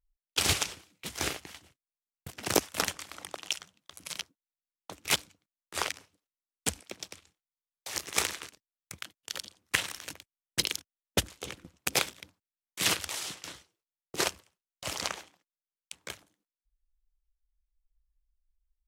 wood-impacts-breaking-stretching
field-recording, wood, breaking, impacts